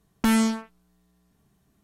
multi sample bass using bubblesound oscillator and dr octature filter with midi note name
sample, bass, multi